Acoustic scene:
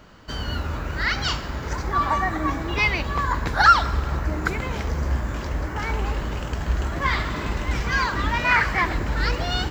park